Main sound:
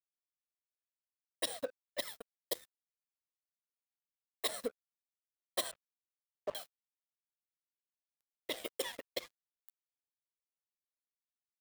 cough